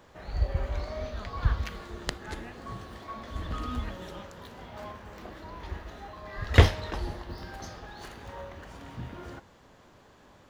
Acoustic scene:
park